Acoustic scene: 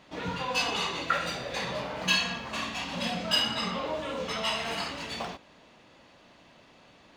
cafe